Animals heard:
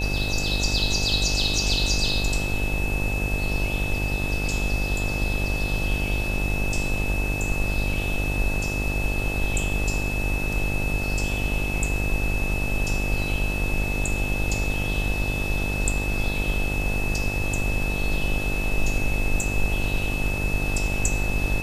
Ovenbird, Red-eyed Vireo